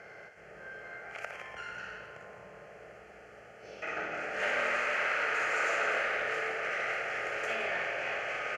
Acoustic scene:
elevator